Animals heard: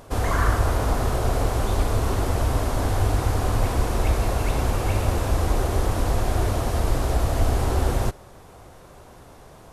Northern Cardinal, Red-bellied Woodpecker